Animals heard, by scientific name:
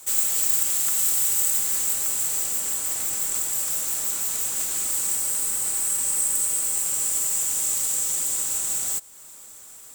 Tettigonia cantans